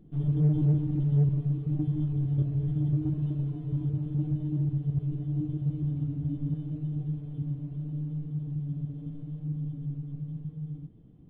distorted Hum
A deep progressive low tone distorted and broken up with buzzy tones
build-up, buzzy, deep, Distorted, hum, low